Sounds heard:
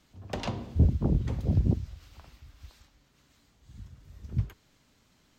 door open close, footsteps